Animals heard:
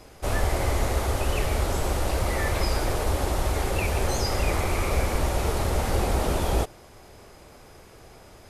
Gray Catbird